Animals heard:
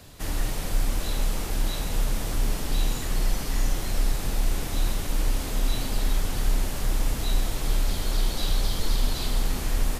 American Robin, Brown Creeper, Ovenbird, Purple Finch